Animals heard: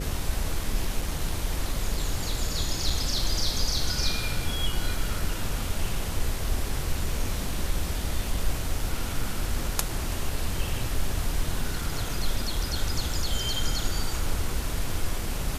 Black-capped Chickadee, Hermit Thrush, Ovenbird